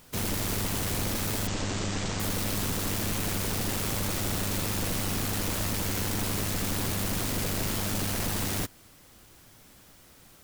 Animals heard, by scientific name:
Leptophyes boscii